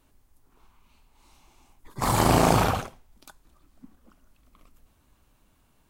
Horse Snort 2
Loud, happy horse snort. Field recording using Tascom DR-5
horse, pony, snort, farm, horses, barn